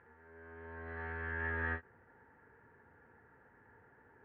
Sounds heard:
bowed string instrument, musical instrument, music